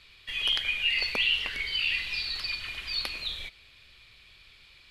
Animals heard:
Red-billed Leiothrix